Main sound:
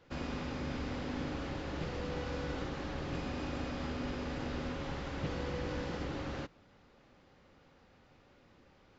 slide rail